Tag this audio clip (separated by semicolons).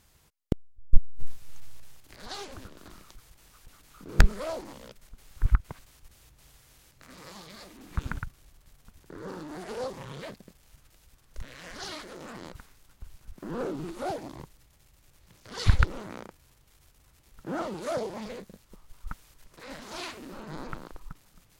zip; zipper; zipping